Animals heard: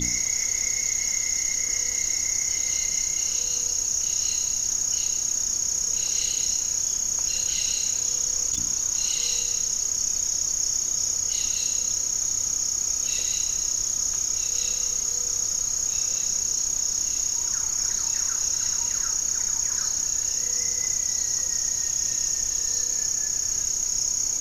Black-faced Antthrush, Cobalt-winged Parakeet, Gray-fronted Dove, Great Antshrike, Hauxwell's Thrush, Rufous-fronted Antthrush, Thrush-like Wren